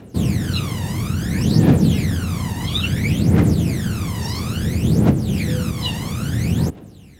Arizona Air
Recorded south of Tucson birds sound of the desert. Recorded on a Zoom H2
spring, nature, desert, field-recording, birds